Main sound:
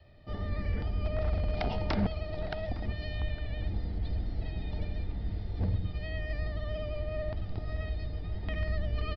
mosquito